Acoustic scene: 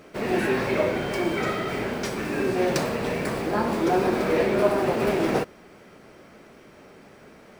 subway station